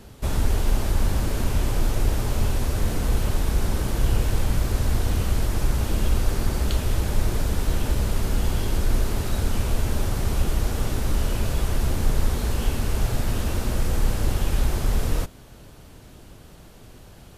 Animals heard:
Red-eyed Vireo